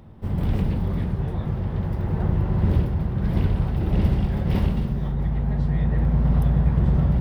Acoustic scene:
bus